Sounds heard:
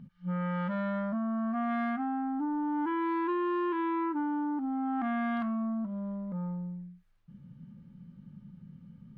wind instrument and woodwind instrument, musical instrument, music